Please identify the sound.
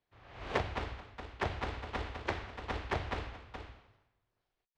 Royal Beat (At 140 bpm)
beat, rhythm, claps, march, lmms, loop, drum